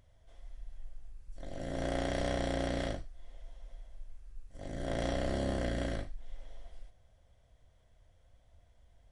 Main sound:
snoring